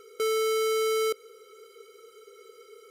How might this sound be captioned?
special fx audio